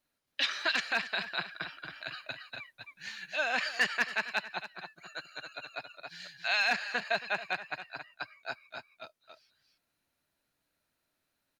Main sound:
laughter